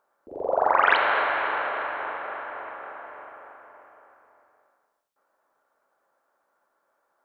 uplift waterdrops effect with reverb